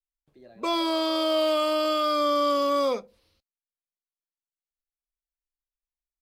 abnormal scream
666moviescreams, abnormal, funny, scream, stupid